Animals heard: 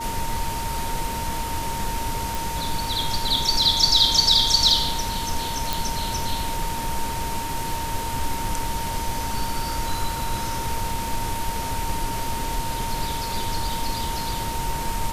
Black-throated Green Warbler, Ovenbird